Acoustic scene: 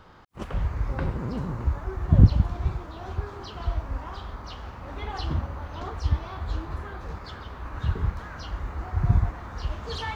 park